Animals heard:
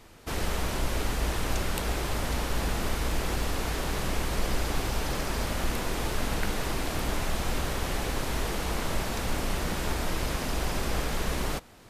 Dark-eyed Junco